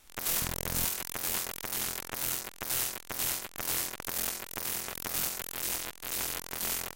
Imported raw into audacity.
image, map